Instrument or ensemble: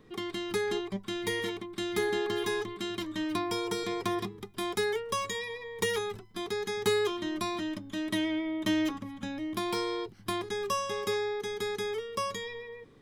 acoustic guitar